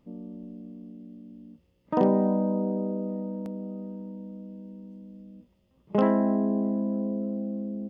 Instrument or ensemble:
electric guitar